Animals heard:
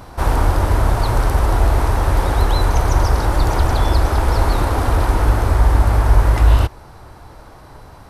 American Goldfinch